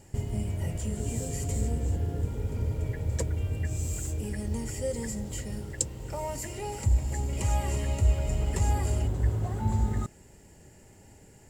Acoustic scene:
car